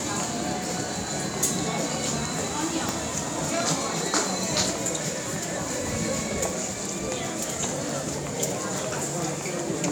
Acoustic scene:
crowded indoor